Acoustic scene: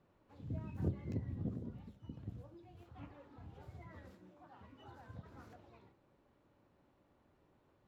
residential area